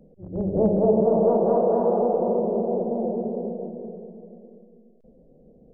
Evil laughs deep in his cave
Made by FM synthesizer
frequency-modulation, ghostly, horror, nightmare, reverberated, scary, spooky